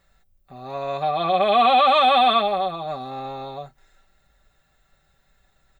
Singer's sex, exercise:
male, scales